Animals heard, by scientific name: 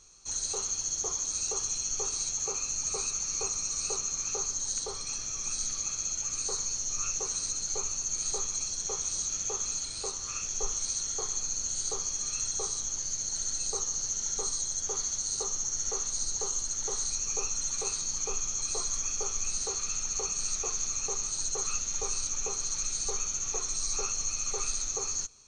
Boana albomarginata, Boana faber